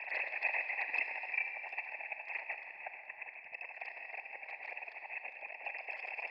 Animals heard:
Black-throated Green Warbler